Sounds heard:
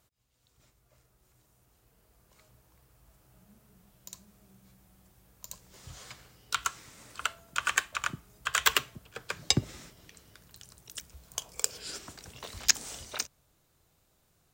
cutlery dishes, keyboard typing